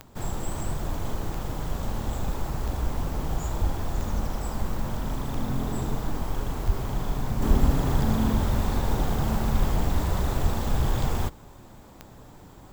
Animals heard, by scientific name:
Nemobius sylvestris